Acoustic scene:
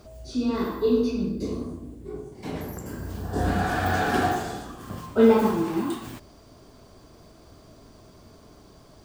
elevator